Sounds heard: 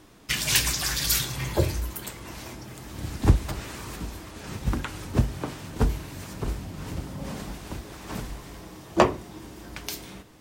running water